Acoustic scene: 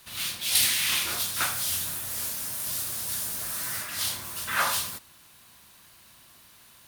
restroom